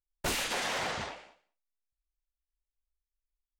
hit explosion 2
explosion, impact, explosive, Bang, tnt, explode, boom, bomb